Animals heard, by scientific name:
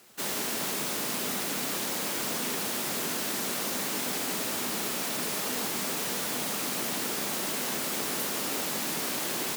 Chorthippus biguttulus